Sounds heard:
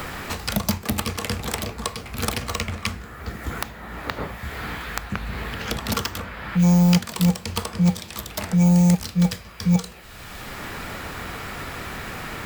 keyboard typing, phone ringing